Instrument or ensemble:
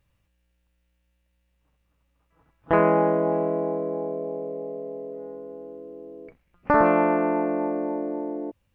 electric guitar